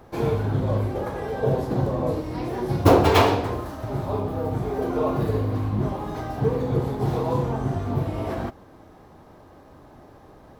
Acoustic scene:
cafe